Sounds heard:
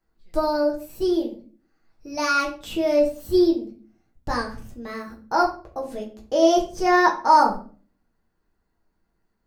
singing, human voice